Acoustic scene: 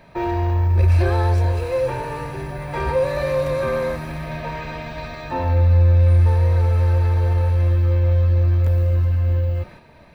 car